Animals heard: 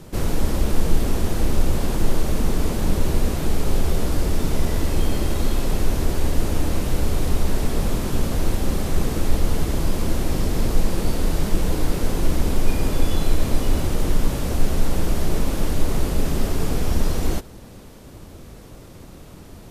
Hermit Thrush